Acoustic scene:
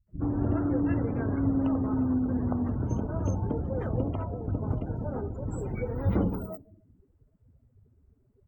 bus